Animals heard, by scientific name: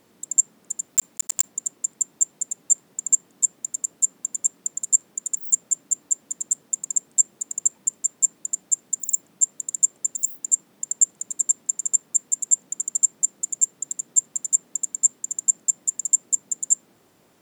Zvenella geniculata